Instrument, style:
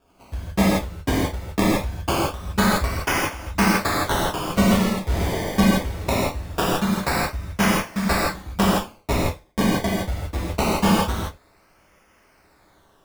drum kit, rock